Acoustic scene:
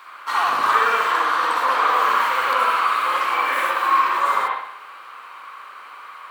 residential area